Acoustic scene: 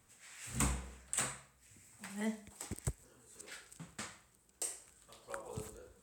restroom